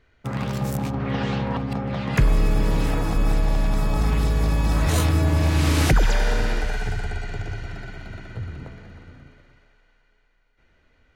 What a dramatic mystery theme would sound like in the year 2100.
Created using sampling, analog synthesis, and granular synthesis.